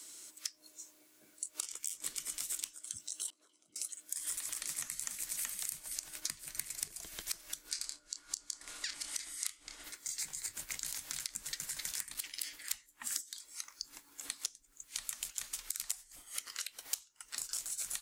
Me cutting through a plastic ID card with a piece of the same card. Sounds pretty cool.
grind, plastic, serrated